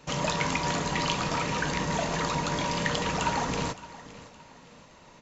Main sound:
pump